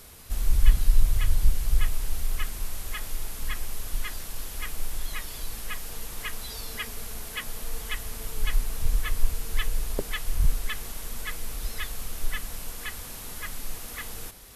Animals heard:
Erckel's Francolin, Hawaii Amakihi